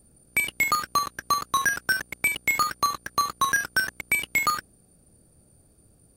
Nano Loop - Square 6
I was playing around with the good ol gameboy.... SOmethinG to do on the lovely metro system here in SEA ttle_ Thats where I LoVe.....and Live..!
gameboy, videogame, chiptunes, nanoloop, 8bit, drumloops